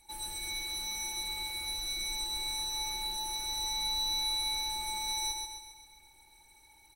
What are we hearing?
bell noise
approximation, bell, metallic, pad